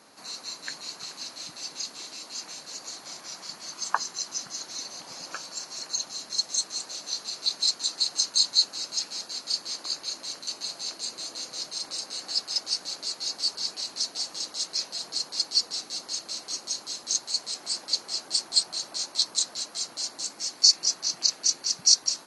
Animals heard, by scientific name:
Cicada orni